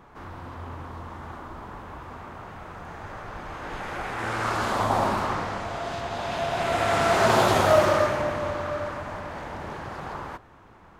Recorded along the side of Peacekeeper's Way, known locally as the "Sydney Bypass." Includes a few really nice big trucks passing in the first half of the recording. Throughout the recording, you can occasionally hear a tractor's frame rattling and faint reverse "beep beep" sound; there was construction being done behind me at the time.
At the very end, you can hear me talking to one of the construction workers as they come up to me to ask what I was doing squatting down behind the highway guardrail like a wingnut... ;) That's why I created the second recording, "Highway 2," but I decided to provide this one as well because of those nice big trucks passing in this one.
ambiance, ambient, car, cars, city, driving, field-recording, freeway, highway, motorway, noise, road, street, traffic, truck, trucks, urban